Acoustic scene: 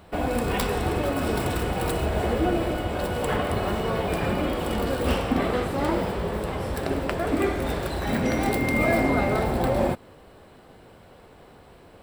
subway station